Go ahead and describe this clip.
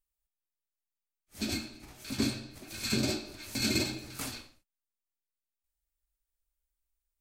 WC paper
This sound shows the noise that a roll of paper situated inside a metal case does when someone is taking and cutting it.
It was recorded in the toilets of Tallers building in Campus Poblenou, UPF.
campus-upf, Paper, WC, UPF-CS14, Toilet, Tallers